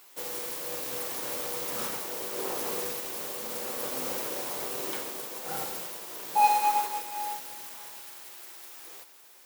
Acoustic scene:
elevator